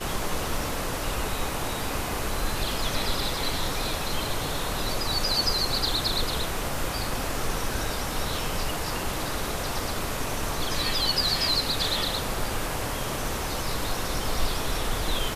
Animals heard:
Green-tailed Towhee, Red-breasted Nuthatch, Steller's Jay, Yellow-rumped Warbler